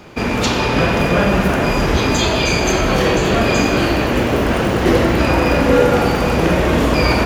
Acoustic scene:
subway station